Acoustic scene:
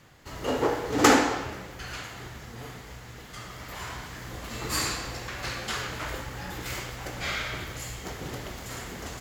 restaurant